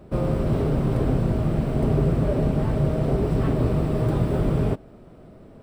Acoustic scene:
subway